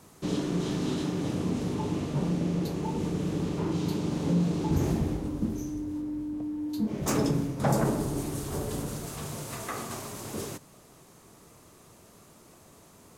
recordings was made from inside the elevator itself.